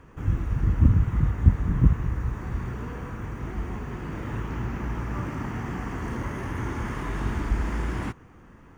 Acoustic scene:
street